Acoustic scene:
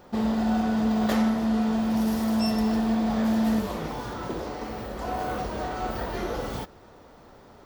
cafe